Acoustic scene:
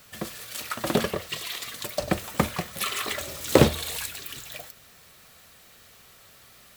kitchen